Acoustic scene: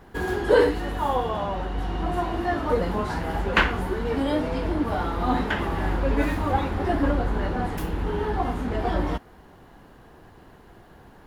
restaurant